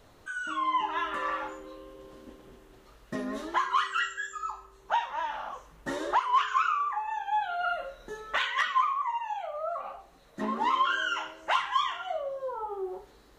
My beloved dog Malu singing while I play slide guitar. Guará, Distrito Federal, Brazil.